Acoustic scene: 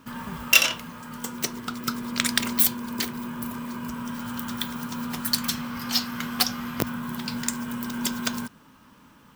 restroom